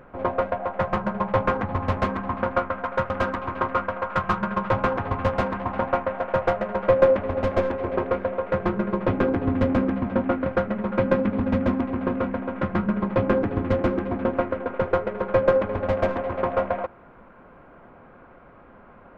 Synth Loop 36 4 - (110 BPM)
This sound or sounds was created through the help of VST's, time shifting, parametric EQ, cutting, sampling, layering and many other methods of sound manipulation.
dub, electro, production, cool, Loop, sample, samples, music, smp, studio, dubstep, Synth, bass, fl